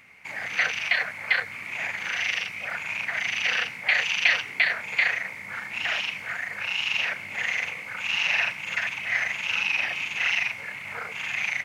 20160526 frogs.close.13
Frog and cricket chorus. Primo EM172 capsules into FEL Microphone Amplifier BMA2, PCM-M10 recorder. Recorded near Torrejon el Rubio (Caceres, Spain)
crickets, ambiance, pond, river, marsh, nature, field-recording, croaking, night, spring, frogs